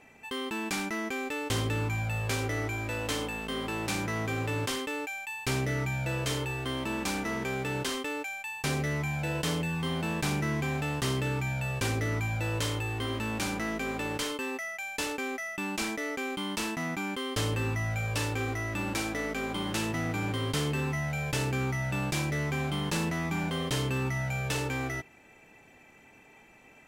Pixel Song #21
Music, Pixel, Short